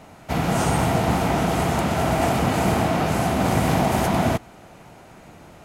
Every field recordist has to do trains and subways eventually. Heres riding the L.A Subway.